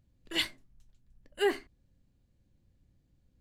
86. Sonidos pelea
fight, sounds, voice